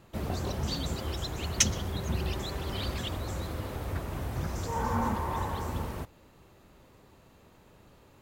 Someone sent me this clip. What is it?
Maalaistalon piha, lehmät, linnut / Farmhouse yard in august, cows, birds
Kesä, maalaistalon piha elokuussa, lehmät ammuvat kauempana, pikkulintuja. Etäistä vaimeaa likennettä.
Paikka/Place: Suomi / Finland / Vihti / Haapakylä
Aika/Date: 17.08.1987
Tehosteet, Maatalous, Agriculture, Field-Recording, Suomi, Soundfx, Cattle, Karja, Summer, Countryside, Yleisradio, Finnish-Broadcasting-Company, Maaseutu, Country, Finland, Yle, Domestic-Animals